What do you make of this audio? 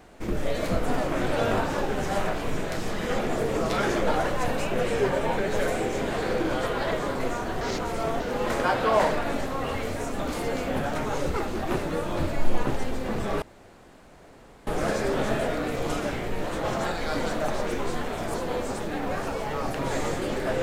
Crowd in a bar (LCR)
Crowd in a bar (LCR recording)